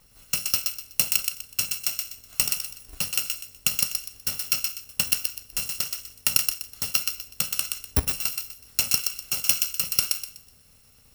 Ping pong rally